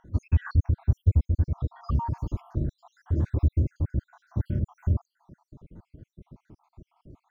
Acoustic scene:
car